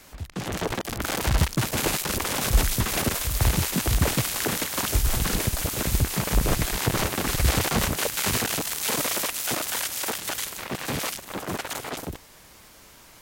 Long Woosh Glitchy Fx
Long woosh effect with glitches
abstract, effect, electronic, freaky, future, fx, glitch, noise, sci-fi, sfx, sound, sounddesign, soundeffect, strange, swhish, swish, swoosh, swosh, weird, whoosh, woosh